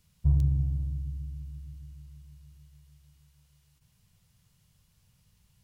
Dirty Tony's Tom 16'' 057
This is the Dirty Tony's Tom 16''. He recorded it at Johnny's studio, the only studio with a hole in the wall! It has been recorded with four mics, and this is the mix of all!
punk, pack, tonys, drumset, real, realistic, tom, dirty, drum, kit, raw, set, 16